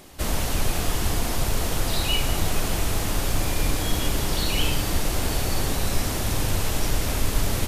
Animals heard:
Black-throated Green Warbler, Hermit Thrush, Red-eyed Vireo